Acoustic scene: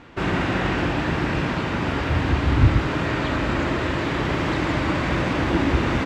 residential area